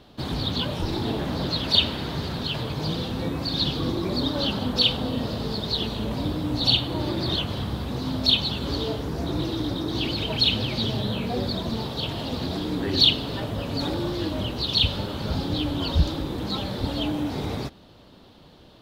atmosphere-sunny-day-birds
Ambience of field of grass far form road. High noon, sunny day. Sounds of birds and hum of road far away. Recorded on Zoom H4n using RØDE NTG2 Microphone. No post processing.